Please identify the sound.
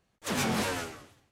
Effects recorded from the field of the ZOOM H6 recorder,and microphone Oktava MK-012-01,and then processed.
abstract, cinematic, dark, futuristic, game, glitch, hit, metal, metalic, morph, moves, noise, opening, rise, Sci-fi, stinger, swoosh, transition, woosh